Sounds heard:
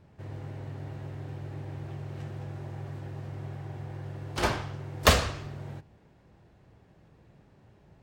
microwave, window open close